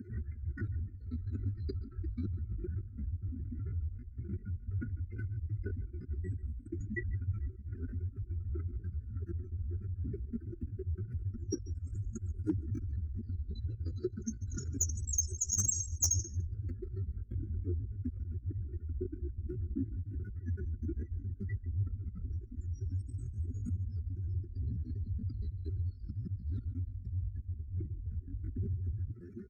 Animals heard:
Black-throated Blue Warbler, Black-throated Green Warbler, Eastern Wood pewee, Ovenbird, Scarlet Tanager, Veery, Yellow-rumped Warbler